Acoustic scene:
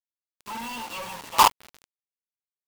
elevator